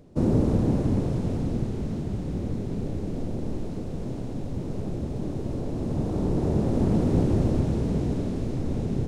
Waves, big. 30m distance off axes
Big waves at 30m distance (microphone off axes)
Beach, Greece, Sea, Waves